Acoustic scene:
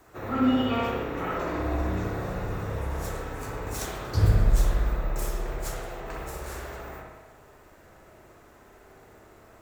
elevator